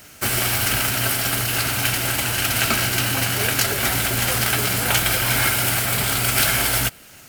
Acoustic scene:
kitchen